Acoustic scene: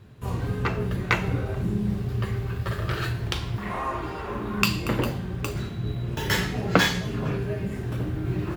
restaurant